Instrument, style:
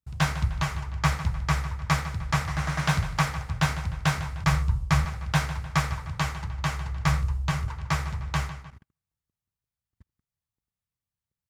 drum kit, punk